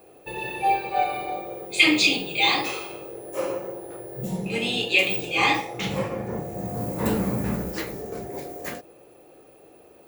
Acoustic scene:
elevator